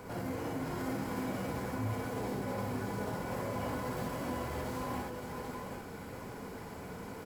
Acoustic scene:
cafe